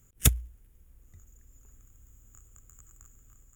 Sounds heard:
fire